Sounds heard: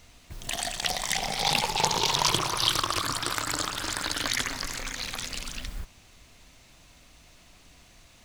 fill (with liquid), liquid